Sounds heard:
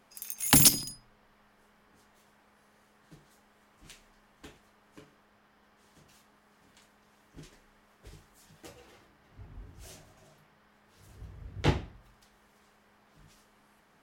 footsteps, keychain, wardrobe drawer open close